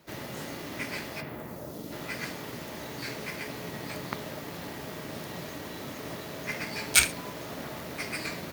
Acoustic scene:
park